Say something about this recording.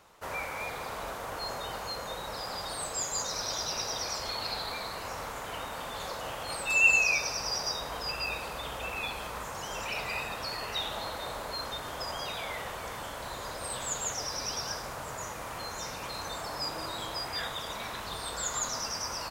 Forest environment: Lots of birds and some village sounds in the background.